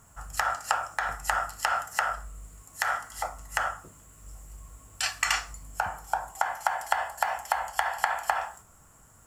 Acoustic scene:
kitchen